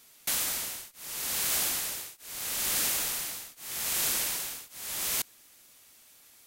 Independent channel stereo white noise created with Cool Edit 96. Envelope effect applied to make a nice neat graphic.